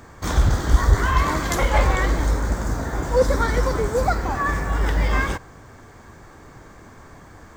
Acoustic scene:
park